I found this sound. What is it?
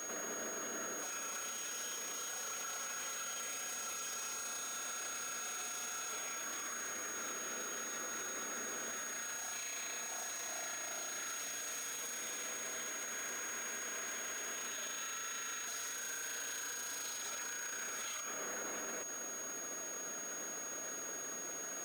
saw of avalon 2
recording of pieman's saw in somereset
field-recording, saw, somerset